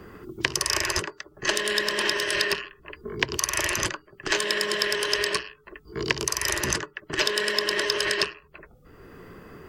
Dialing figure 8 PTT T65 telephone